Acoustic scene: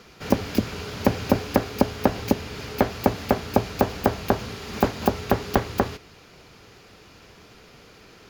kitchen